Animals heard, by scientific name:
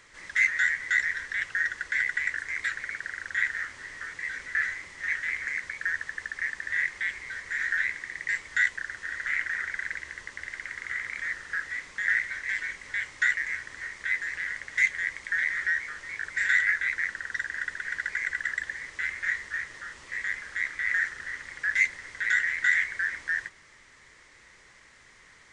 Boana bischoffi